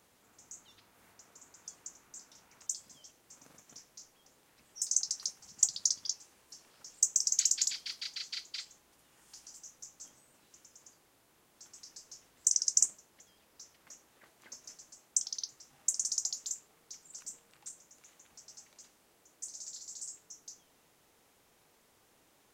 20061230.little.bird
call of a little bird. Don't know which species, maybe some kind of Warbler
birds, chirps, field-recording, nature, south-spain, winter